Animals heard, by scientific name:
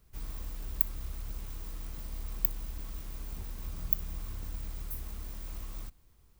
Leptophyes laticauda